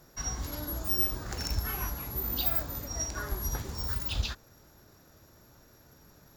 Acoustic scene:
park